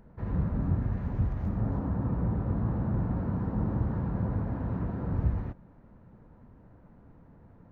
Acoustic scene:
car